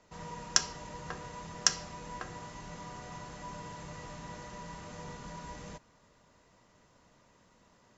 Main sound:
valve